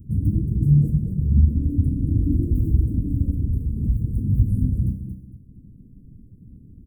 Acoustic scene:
bus